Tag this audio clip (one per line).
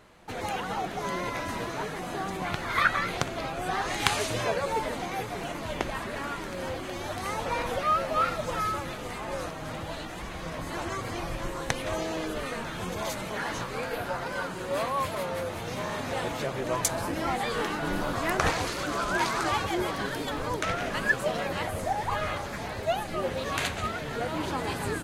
beach
Brittany
crowd
field-recording
France
gathering
party
people
voices